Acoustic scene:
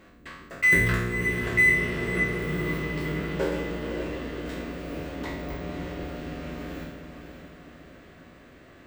kitchen